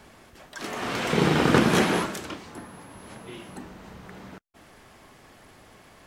Mechanical Openings Heartfelt Wanderings
Representational approaches to field recording are bullshit. On another day i will explain why i feel this to be the case. But it centers around a critique of the distinction between representation/reality, along with a critique of the concept of mediation.
Mechanical Openings, Heartfelt Wanderings was recorded with a Tascam DR100mkii and a Rode shotgun mic.